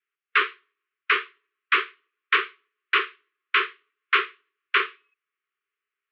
GUNRif M1 GARAND GUNSHOT MP
Field recording of an M1 Garand being shot in a small room. This sound was recorded at On Target in Kalamazoo, MI.